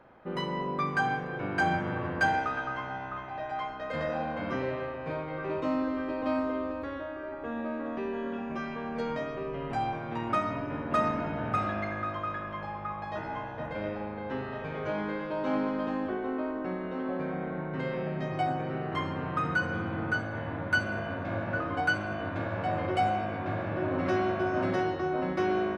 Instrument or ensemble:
solo piano